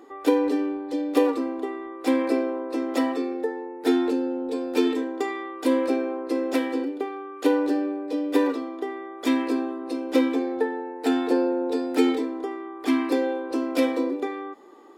Chords: c, f, c, g
Calypso, chords, Strum, Ukulele